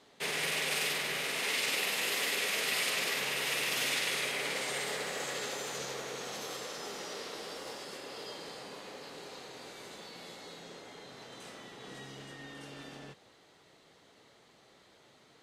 dash turboprop plane turning off motor
Dash 8 Turboprob stops its engines after landing at Innsbruck Airport in July 2019. Recorded with Sony PCM D100.
aircraft, airport, d100, dash, motor, plane, stop-engines